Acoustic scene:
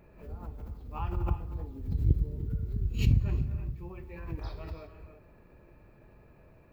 park